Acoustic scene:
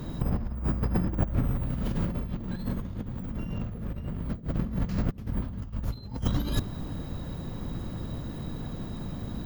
bus